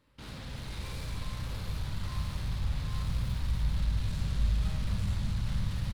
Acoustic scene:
subway station